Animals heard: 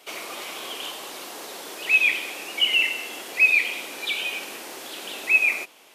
American Robin, Black-throated Green Warbler, Red-eyed Vireo